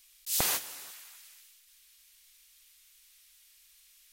A short blast. Sounds like placing the filler valve on a tire.
maxmsp, itp-2007, audio-art, noise, blast